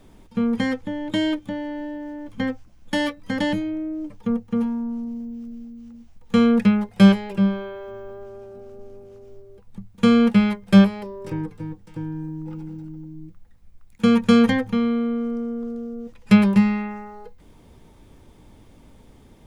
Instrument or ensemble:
acoustic guitar